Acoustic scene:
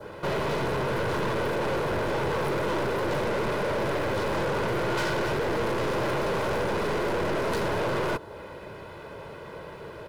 subway station